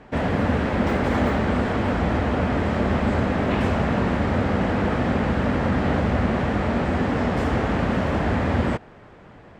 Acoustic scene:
subway station